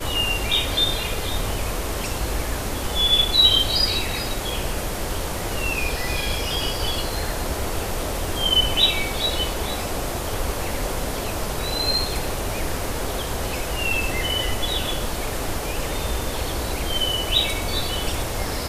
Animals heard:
Hermit Thrush, Orange-crowned Warbler